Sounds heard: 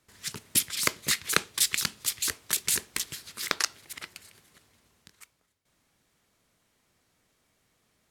domestic sounds and home sounds